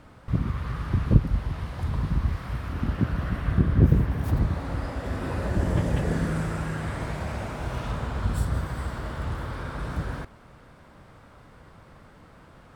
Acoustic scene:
residential area